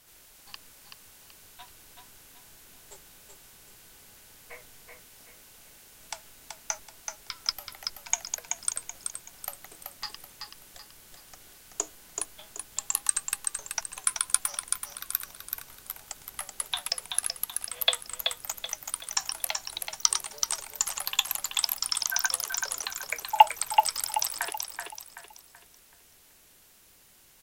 A granular effect applied on a drum sample. It now sounds like water.
water, granular